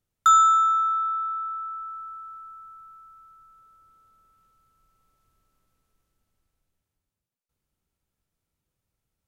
children instrument toy xylophone
children, instrument, toy